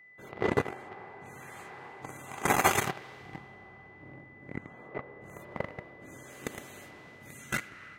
Cloudlab 200t V1.2 (Buchla Software Emulation) » 0009 Mix-15
Cloudlab-200t-V1.2 for Reaktor-6 is a software emulation of the Buchla-200-and-200e-modular-system.
Reaktor-6, Buchla-200-and-200e-modular-system, Buchla, 2, Cloudlab-200t-V1